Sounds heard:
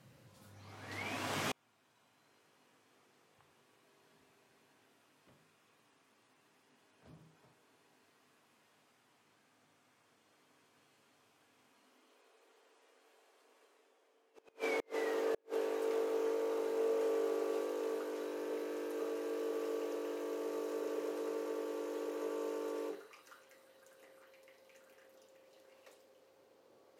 coffee machine, vacuum cleaner, window open close